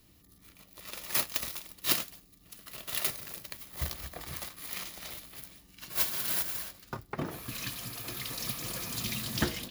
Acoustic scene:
kitchen